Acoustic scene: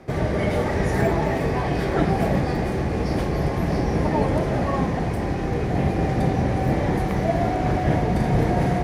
subway